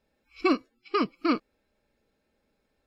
regular show style laugh
mimicking some things usually heard in "regular show"
voice, show, regular